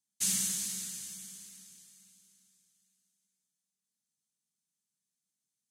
A fabulous snare. Made in FL Studio, used Grv snare clap 30 preset sample in FL with heavy reverb, lots of wet, some mastering and EQing, played at the same time as a few other snares.
dubstep, sample, snare